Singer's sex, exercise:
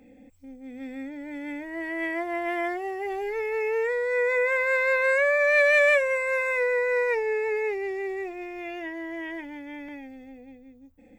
male, scales